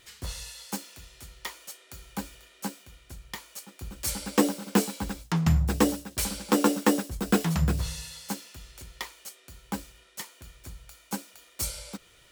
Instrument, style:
drum kit, latin